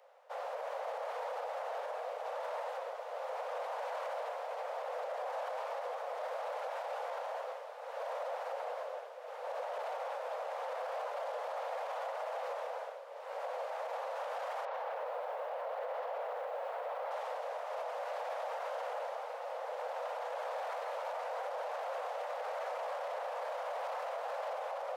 This is some wind.I processed this using the latest version of audacity at the time of uploading.This might remind you of a minor hurricane, and is what it has been intended to be used for.
massive, processed, storm